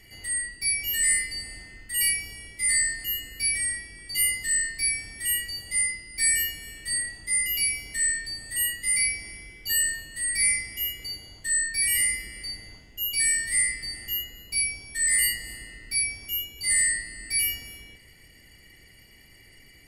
several spoons (1'00") OLD
This began with one recording of a metal tablespoon being struck with a second metal spoon. I then trimmed the hardest part of the original attack. Next, I created five additional spoon recordings, each a pitch-shifted and time-shifted version of the original (+100 cents, +200, +400, +800, +1600). I set each of these on a loop, so they would each repeat at a different rate (based on their new length). I did not use normalization on this because despite the visible headroom on the file, any increase in the gain brought out unwanted room noise. I prefer the headroom over the noise.
bell, chime, ding, loop, math, MTC500-M002-s14, ring, ringing, tablespoon, windchime